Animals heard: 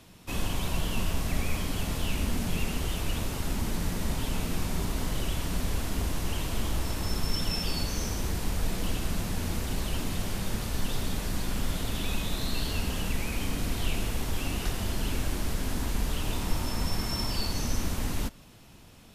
Black-throated Blue Warbler, Black-throated Green Warbler, Red-eyed Vireo, Scarlet Tanager